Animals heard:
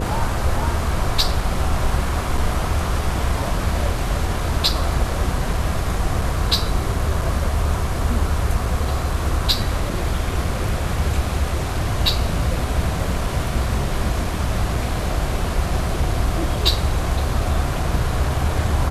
Red-winged Blackbird